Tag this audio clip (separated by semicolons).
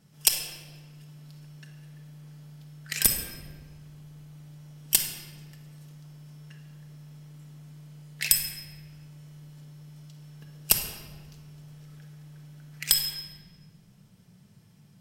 clink; lighter; metal; request; unprocessed